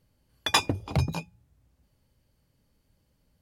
Low resonance, glass bottle rolling, glass-on-glass tinging, medium to low pitch, bottles in a box.